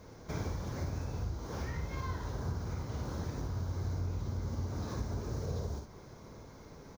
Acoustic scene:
park